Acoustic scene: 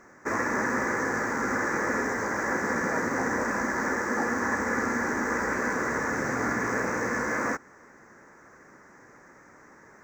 subway